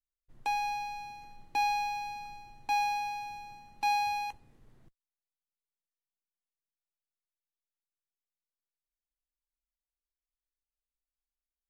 recording of a school bell
bell, school, school-bell